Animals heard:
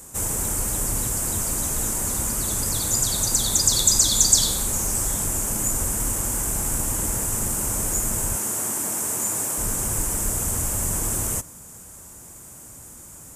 Ovenbird